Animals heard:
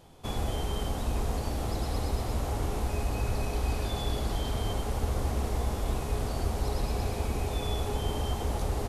Black-capped Chickadee